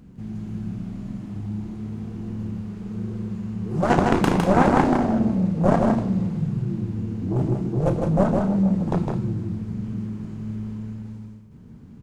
Supercar rev
Car idles, then revs for no other reason but to make a noise. Can't remember what type of car it was, but it was blue and little flames came out of the exhaust.
Tascam DR-22WL, internal mics, deadcat. 15Hz high pass filter.
banging, car, engine, exhaust, noise, popping, rev, revving, sound, supercar